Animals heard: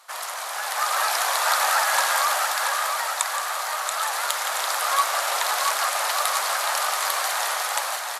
Canada Goose